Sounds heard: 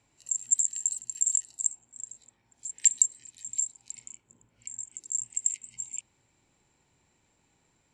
bell